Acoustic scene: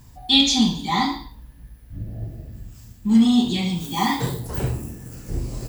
elevator